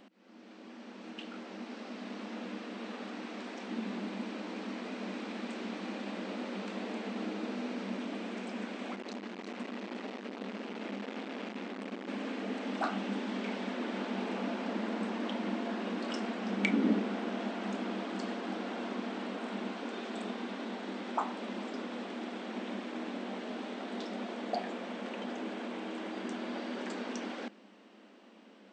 LLuvia gotas terraza
grabación después de un día de lluvia
gotas, lightning, lluvia, rain, raindrops, raining, Terrace, terraza, thunder, thunderstorm, ver, weather